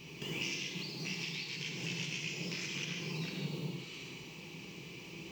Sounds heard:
bird, wild animals, animal